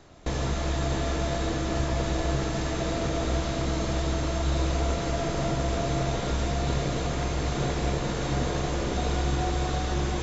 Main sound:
fan